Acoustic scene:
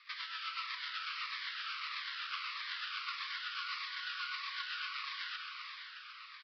cafe